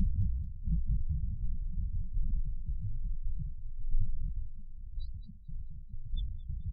Running on a carpet over wood floor
carpet, fast, floor, footsteps, run, running, shoes, sneakers, steps, wood